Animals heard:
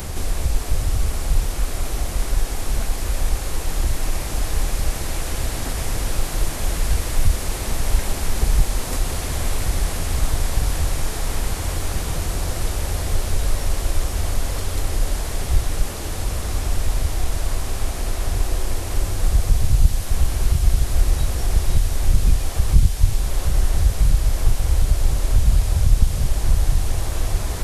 Song Sparrow